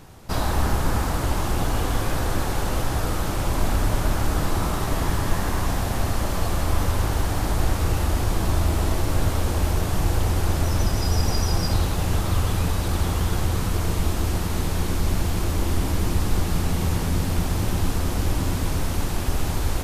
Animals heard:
Purple Finch, Yellow-rumped Warbler